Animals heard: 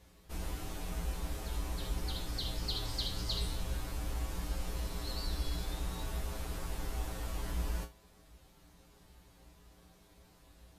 Eastern Wood pewee, Ovenbird